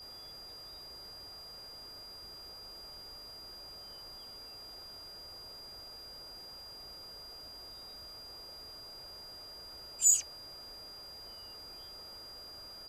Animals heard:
American Robin, Hermit Thrush